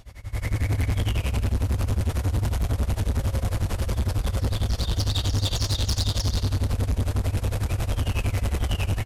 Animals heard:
Northern Cardinal, Ovenbird